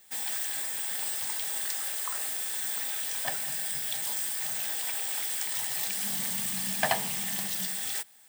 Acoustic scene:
restroom